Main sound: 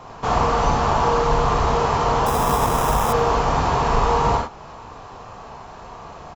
fan